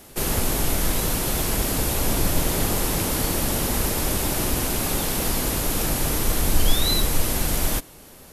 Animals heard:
Hawaii Amakihi